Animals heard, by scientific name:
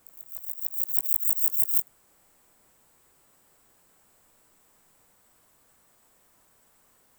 Pseudochorthippus parallelus